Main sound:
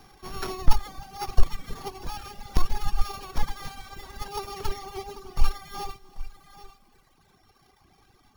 mosquito